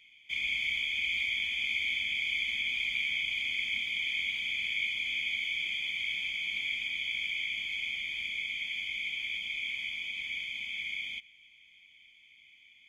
sherman 29aug2009tr02
ambient, california, crickets, sherman-island